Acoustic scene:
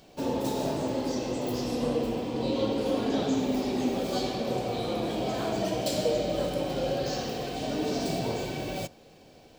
subway station